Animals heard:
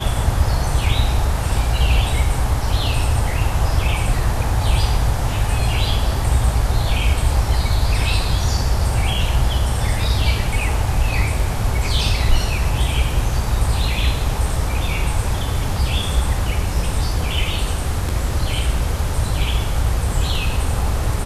Common Yellowthroat, Gray Catbird, Red-eyed Vireo